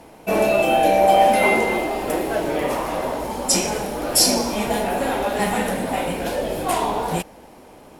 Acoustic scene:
subway station